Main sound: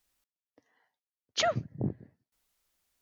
sneeze